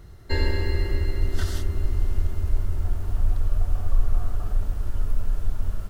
Toy records#23-F4-04
Complete Toy Piano samples. File name gives info: Toy records#02(<-number for filing)-C3(<-place on notes)-01(<-velocity 1-3...sometimes 4).
toys, sample, instrument, toypiano, toy, piano, samples